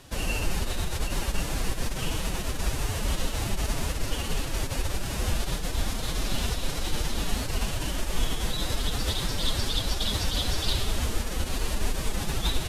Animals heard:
Hermit Thrush, Ovenbird, Red-eyed Vireo